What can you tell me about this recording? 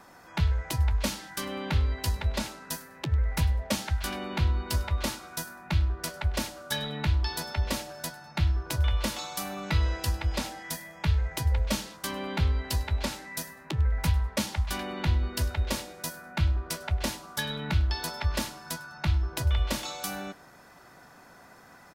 Piano/Synth & Drums - (90bpm)
List of all sounds and license's below.
This sound contains loop points for seamless looping.
Drum Hits » Driven Snare by eryps
Odd Samples » Gas Bottle Perc1 by oddsamples
DIY Drum Kit » 80s Hat by Hard3eat
Electronic Closed High Hats » Electronic Closed High Hat #1 by IanStarGem
kicks & bass sounds » Punchy Trance Kick 2 by waveplay
snare by ojirio
bass, beat, dance, drum, drum-loop, drums, groovy, hat, kick, loop, percussion, piano, rhodes, snare, synth